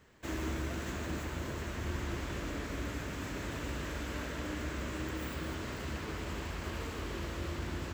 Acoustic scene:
street